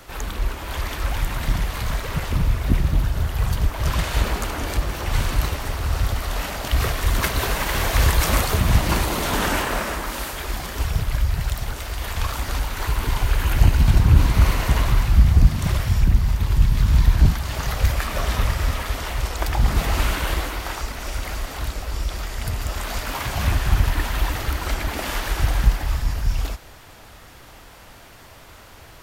Sea against shore in secret cove - crete
Sound of sea against shore in secret cove in Crete
beach, coast, Field-recording, lapping, ocean, sea, sea-shore, seashore, seaside, shore, surf, water, wave, waves